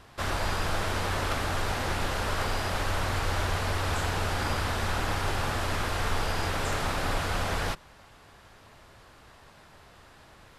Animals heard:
Rufous-capped Warbler